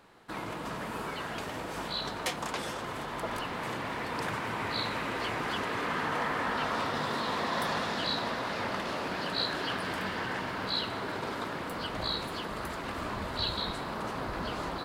Town Sounds Traffic Birds Wind
Some sounds recorded from my attic's window. Traffic, birds, weather. Recorded with Edirol R-1 & Sennheiser ME66.